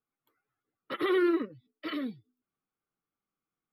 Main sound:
throat clearing